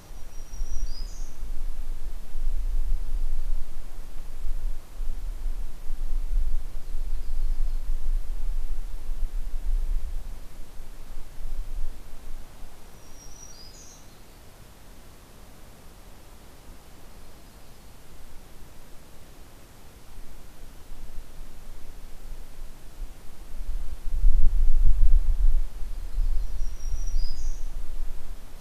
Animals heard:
Black-throated Green Warbler, Yellow-rumped Warbler